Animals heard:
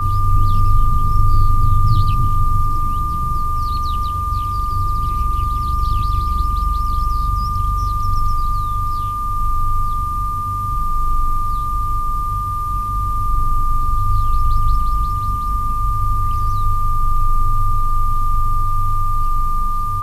Eurasian Skylark, Hawaii Amakihi